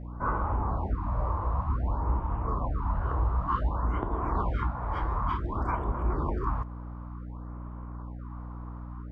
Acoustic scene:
park